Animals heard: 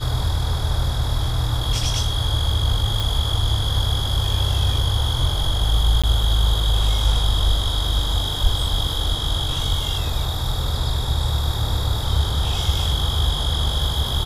Gray Catbird